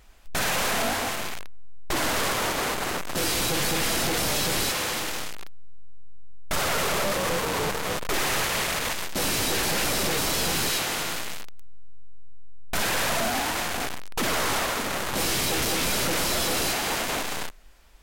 Nic Stage Re 3
This is a remix of Nic Stage's Spaz Loops, Just added a touch of insanity a little bit of 600 BPM
nicstage, remix